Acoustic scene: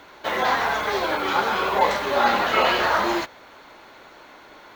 crowded indoor